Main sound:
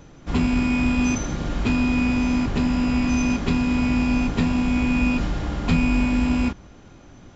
slide rail